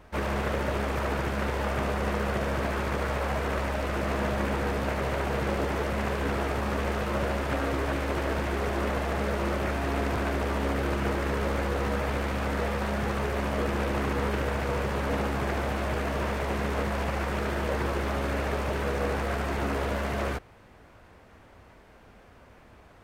Airplane Sound
A sound of a fan up close sounding like an airplane.